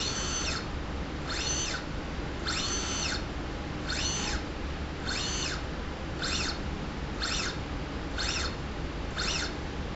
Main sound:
slide rail